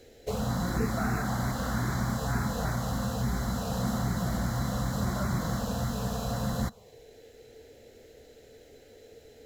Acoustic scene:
restaurant